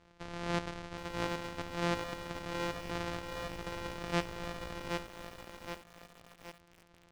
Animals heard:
Eurasian Skylark, Hawaii Amakihi